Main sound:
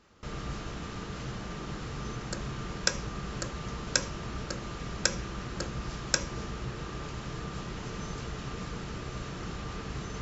valve